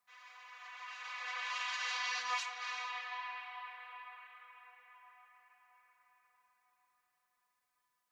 The One Who Knocks Swell
Ominous Snyth swell from my breaking bad inspired track.
[Key: ]
Smoth, Synth-Swell, Film, Synth, Dark, FX, Swell, Public, Evil, Cinematic, Drone, Synth-FX, Synthesizer, Woosh, Sweep, Atmosphere, Breaking-Bad